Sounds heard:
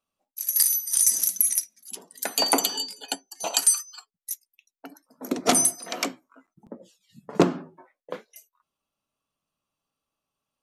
door open close, keychain